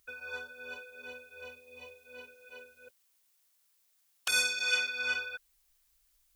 W.o.C. BELL SYNTH D 175
bell lead synth Rich and beautiful
Bell, Drum-and-bass, synth